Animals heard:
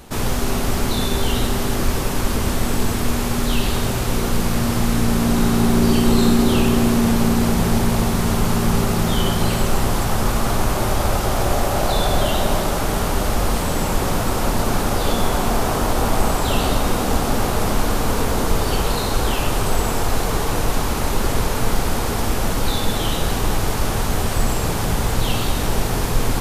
Blue-headed Vireo